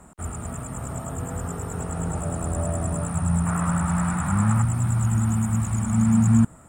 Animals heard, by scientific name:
Gryllodes sigillatus